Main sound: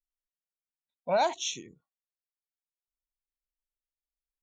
sneeze